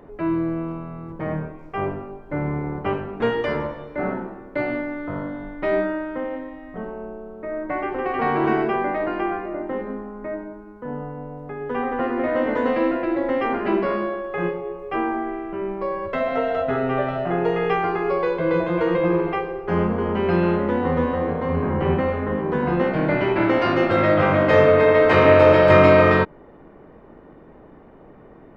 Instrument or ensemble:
solo piano